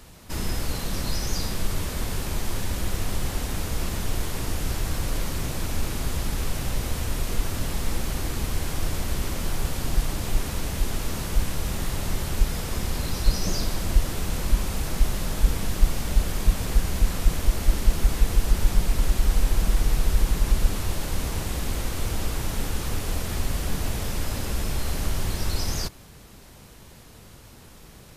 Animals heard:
Black-throated Green Warbler, Magnolia Warbler